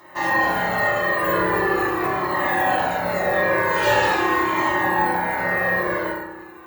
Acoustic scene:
bus